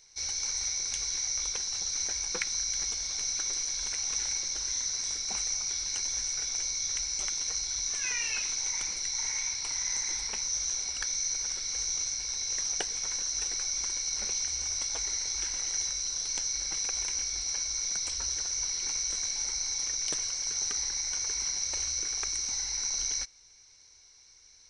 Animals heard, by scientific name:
Boana albopunctata, Physalaemus cuvieri, Physalaemus marmoratus